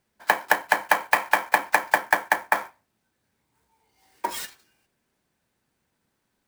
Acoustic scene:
kitchen